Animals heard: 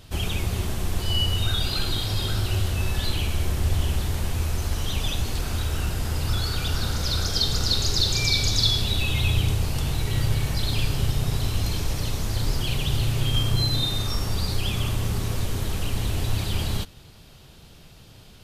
American Crow, Eastern Wood pewee, Hermit Thrush, Ovenbird, Red-eyed Vireo, Wood Thrush